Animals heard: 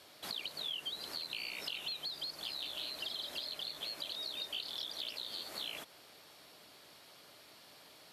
Eurasian Skylark